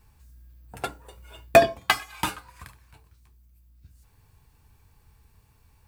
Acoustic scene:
kitchen